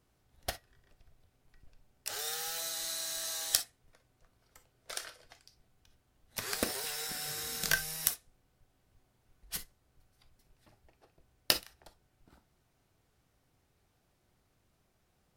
SX-70 Polaroid Land Camera Operation
The sound of me clicking the shutter button and taking a photo with my Polaroid SX-70 film camera. This specific model was purchased in 1975, and has all original parts.
Recorded on a Zoom H1.
film-camera, land-camera, operation, use